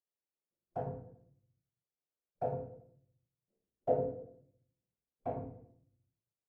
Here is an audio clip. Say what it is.
Kitchen Sink Hit 02
This recording is from a range of SFX I recorded for a piece of music I composed using only stuff that I found in my kitchen.
Recorded using a Roland R-26 portable recorder.
Foley, Cooking, House, Indoors, Kitchen, Percussion, Household, Home